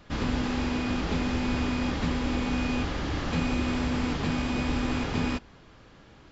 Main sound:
slide rail